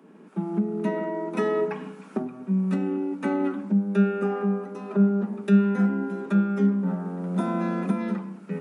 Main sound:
guitar